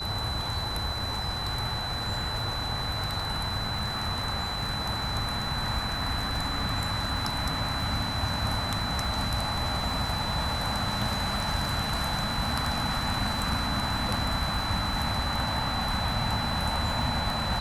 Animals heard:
unidentified bird